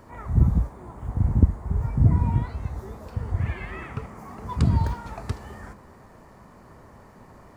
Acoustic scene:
park